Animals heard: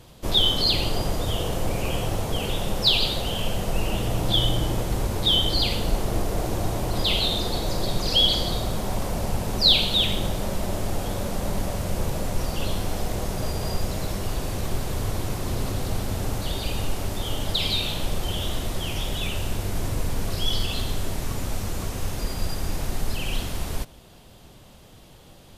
Black-throated Green Warbler, Blue-headed Vireo, Ovenbird, Red-eyed Vireo, Scarlet Tanager